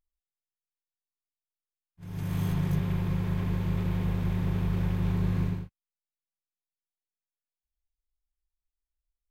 Alien ship opening the door
CZ, Panska, Czech